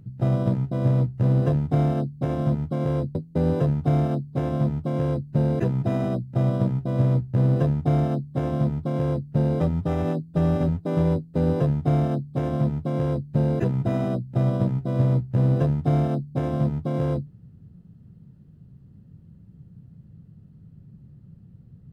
8 bit game loop 003 simple mix 4 long 120 bpm
beat, music, loops, electro, gameloop, gameboy, loop, nintendo, 8bit, drum, 120, electronic, josepres, 8-bits